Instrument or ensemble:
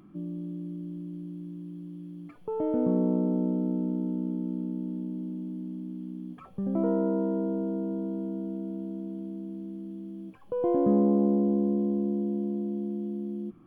electric guitar